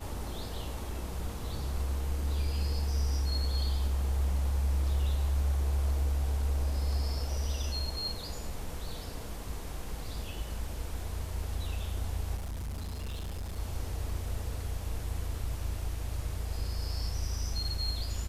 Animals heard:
Black-throated Green Warbler, Red-eyed Vireo